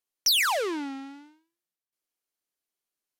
EH CRASH DRUM49
electro harmonix crash drum
drum, electro, crash, harmonix